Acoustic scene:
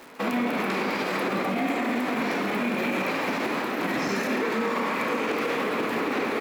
subway station